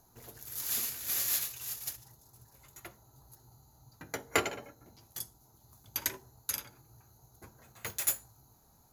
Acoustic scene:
kitchen